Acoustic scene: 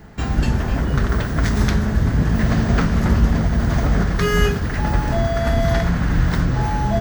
bus